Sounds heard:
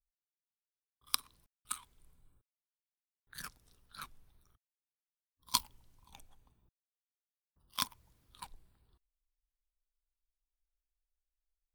chewing and mastication